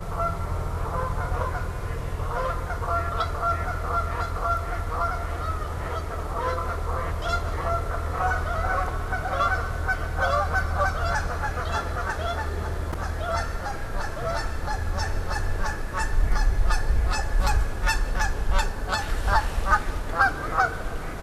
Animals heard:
Canada Goose, Mallard